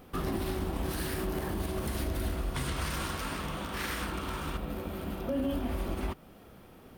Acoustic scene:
elevator